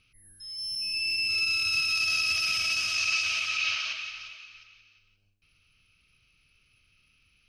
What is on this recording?
An artificial scream, produced via a feedback loop and an delayed octaver effect on an guitar amplifier.
amp: Laney MXD 30
cry, synthetic, scream